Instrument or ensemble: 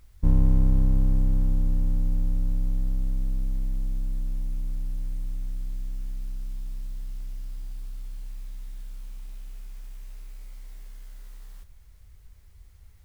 fm piano